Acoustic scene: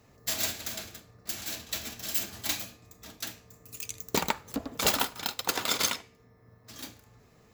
kitchen